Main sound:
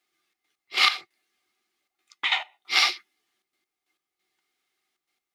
sniff